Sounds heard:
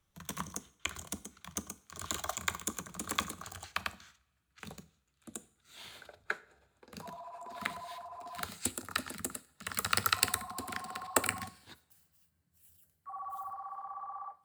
keyboard typing, phone ringing